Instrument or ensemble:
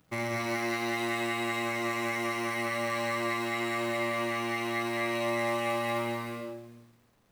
cello